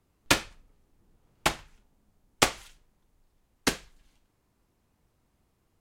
I needed a sound to combine with broken glass for a video showing a rioter breaking a police windscreen with a stick. I did this by breaking a plastic plant pot on a pile of newspapers with a broom handle.
Recorded using the FiRe app on my ipod touch 3g using a blue mikey microphone
Just interesting to know!